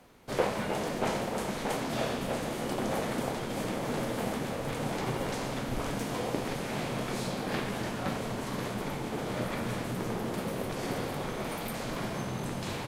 Japan Tokyo Station More Footsteps and Noises
One of the many field-recordings I made in and around train (metro) stations, on the platforms, and in moving trains, around Tokyo and Chiba prefectures.
October 2016.
Please browse this pack to listen to more recordings.